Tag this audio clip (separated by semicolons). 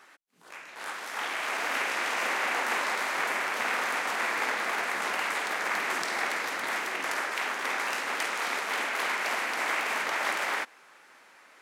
applauding; cheering; clapping